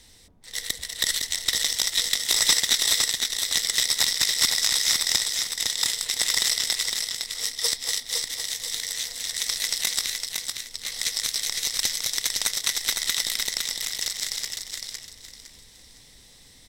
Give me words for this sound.
Coins jar; glass jar with coins; near